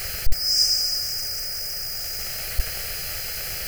flower blossom for game
android, arcade, delay, effect, event, game, mobile, reverb, sfx, sound, sound-design, synth